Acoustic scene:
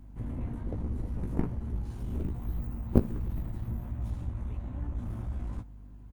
bus